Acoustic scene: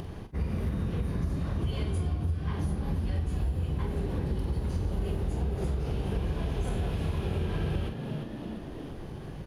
subway